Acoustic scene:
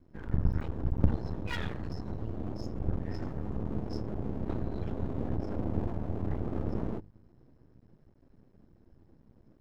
residential area